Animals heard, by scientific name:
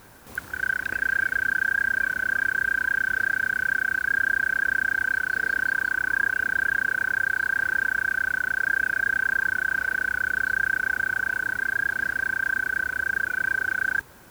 Gryllotalpa gryllotalpa